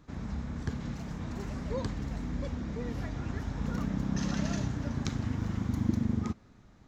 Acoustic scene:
residential area